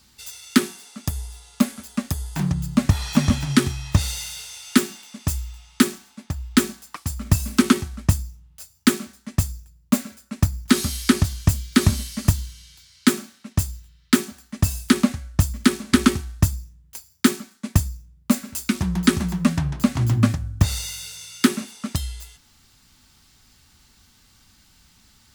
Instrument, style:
drum kit, funk